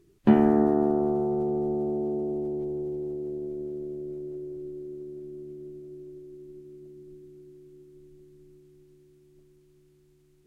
D low open string
open low D string on a nylon strung guitar.
low, guitar, open, classical, nylon, spanish, string, d, note